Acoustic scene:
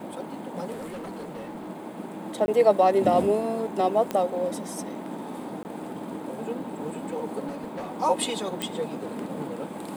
car